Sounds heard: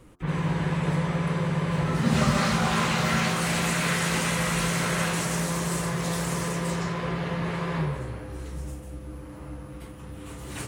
microwave, running water, toilet flushing